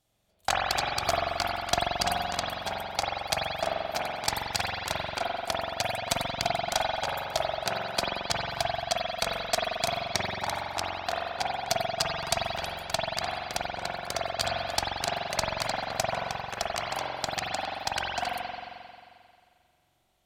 riding horse foley
foley sound from a horse galloping in the street, recorded with an shotgunmic NTG-3
bridle, coconut, film, foley, gallop, hooves, horse, reigns, riding, street